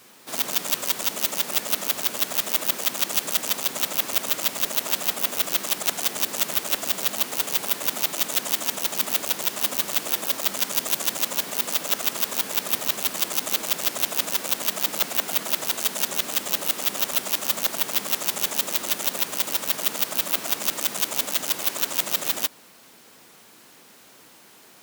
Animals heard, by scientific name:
Tessellana tessellata